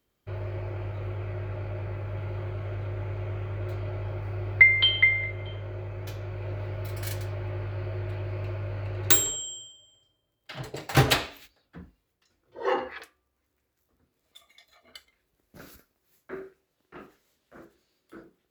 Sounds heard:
cutlery dishes, footsteps, microwave, phone ringing